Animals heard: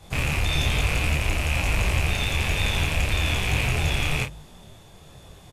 Blue Jay